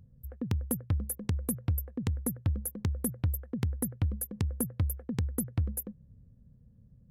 TR-606 (Modified) - Series 1 - Beat 04
Beats recorded from my modified Roland TR-606 analog drummachine
Drum, Electronic